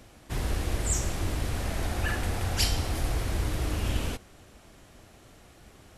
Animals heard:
American Robin, Red-eyed Vireo